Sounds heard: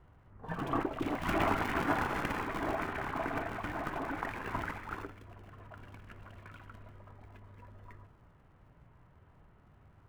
toilet flush, domestic sounds and home sounds